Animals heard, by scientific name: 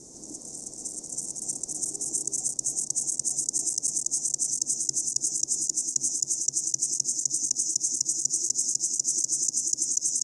Chorthippus apricarius